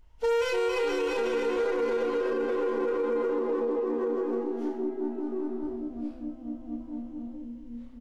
TS tone trill bb3
jazz, sampled-instruments, sax, saxophone, tenor-sax, vst, woodwind